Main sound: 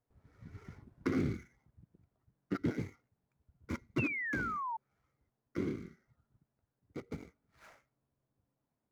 throat clearing